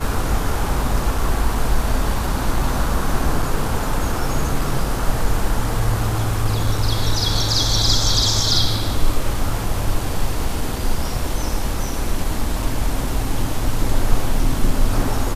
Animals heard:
Ovenbird, Red Squirrel